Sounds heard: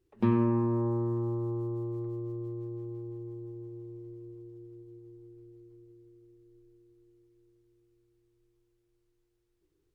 guitar, plucked string instrument, musical instrument, music